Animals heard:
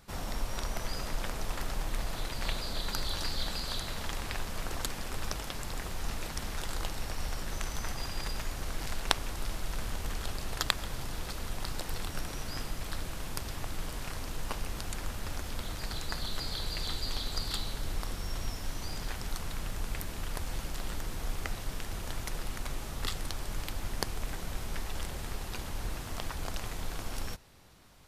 Black-throated Green Warbler, Ovenbird